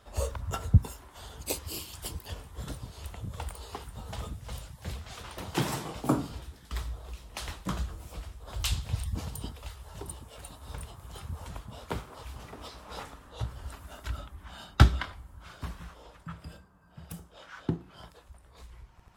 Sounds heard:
footsteps